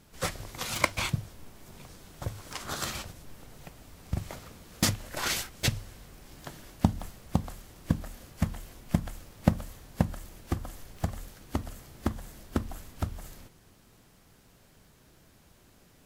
soil 16b trekkingshoes shuffle tap
Shuffling on soil: trekking shoes. Recorded with a ZOOM H2 in a basement of a house: a wooden container placed on a carpet filled with soil. Normalized with Audacity.
walk, step, walking, steps, footstep, footsteps